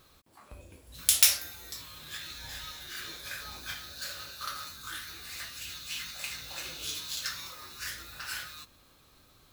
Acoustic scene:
restroom